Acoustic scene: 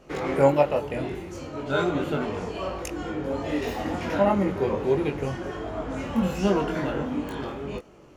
restaurant